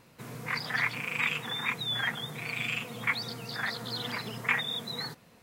20060326.marshes.morningchorus.02
marsh ambiance in the morning, including frog croaks, several species of birds singing (serins, coots, crested larks, etc) and insects. Filtered and amplified. Rode NT4> FelMicbooster>iRiverH120(rockbox) / ambiente de marisma por la mañana con croar de ranas, and diversas especies de pajaros (verdecillos, fochas, cogujadas...) Filtrado y amplificado